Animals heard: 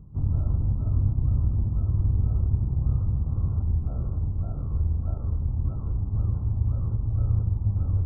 American Crow